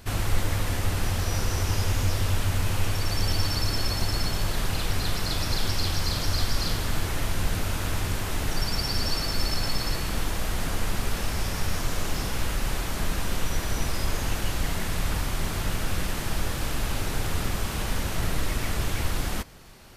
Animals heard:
Black-throated Green Warbler, Dark-eyed Junco, Northern Parula, Ovenbird